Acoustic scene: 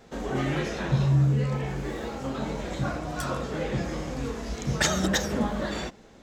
crowded indoor